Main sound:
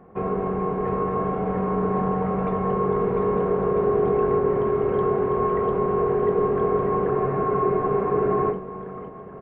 pump